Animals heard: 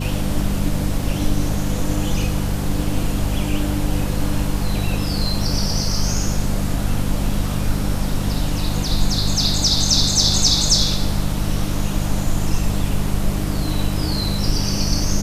Black-throated Blue Warbler, Northern Parula, Ovenbird, Red-eyed Vireo